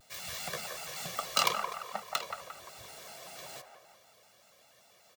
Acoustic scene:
kitchen